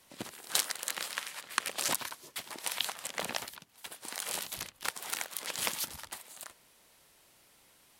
Office File Folder
akten, aktenordner, equipment, fax, file-folder, files, handling, home-office, office, ordner, paper, sort-by, staples, work